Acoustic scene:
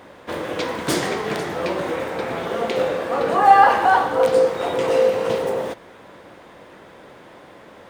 subway station